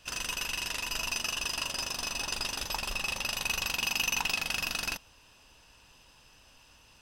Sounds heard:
tools